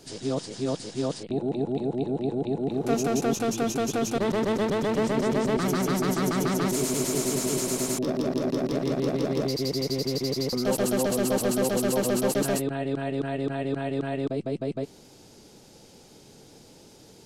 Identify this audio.
05-rapping.choral
experimental, male, mix, random, rapping, rhythm, spanish, syllable, voice